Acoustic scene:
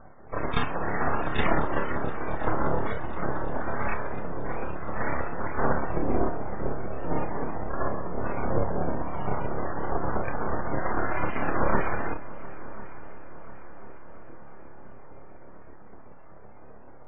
restaurant